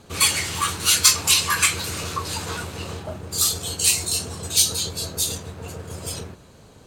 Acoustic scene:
kitchen